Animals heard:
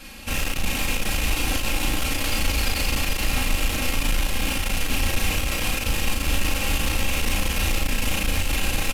Yellow-rumped Warbler